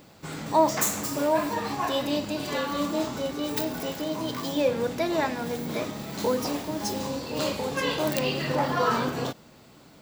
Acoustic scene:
cafe